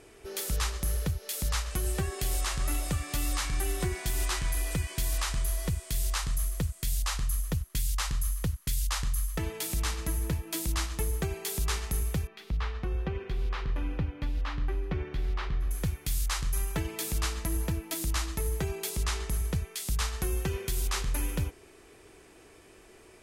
bubbs the squirrel loop
background, beat, loop, synthetic